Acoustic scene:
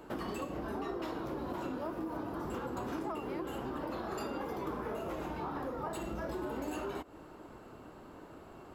restaurant